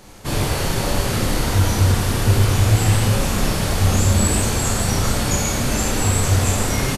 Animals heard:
Andean Emerald